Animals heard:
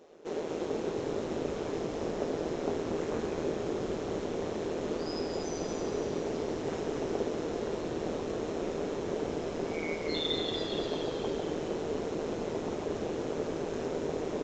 Hermit Thrush